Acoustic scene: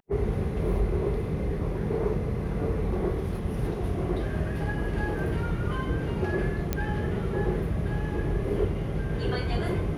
subway